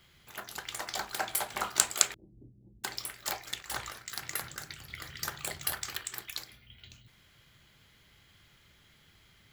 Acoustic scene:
restroom